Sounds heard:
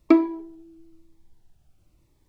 bowed string instrument, musical instrument, music